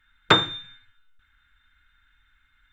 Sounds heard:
piano, keyboard (musical), musical instrument, music